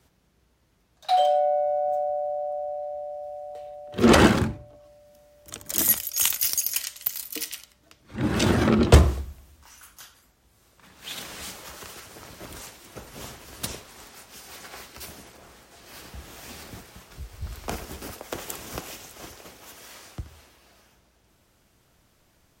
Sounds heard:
bell ringing, keychain, wardrobe drawer open close